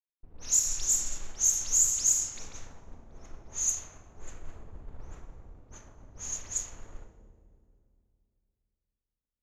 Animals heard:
White-crowned Sparrow